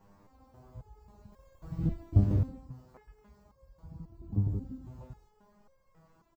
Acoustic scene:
residential area